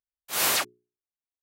Attack Zound-68
A burst of noise suitable for clicks'n'cuts music. This sound was created using the Waldorf Attack VSTi within Cubase SX.
electronic, soundeffect